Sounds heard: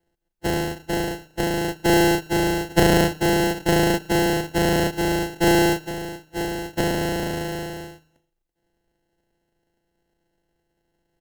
wind instrument and woodwind instrument, musical instrument, music